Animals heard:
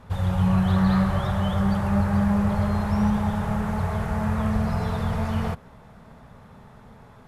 Purple Finch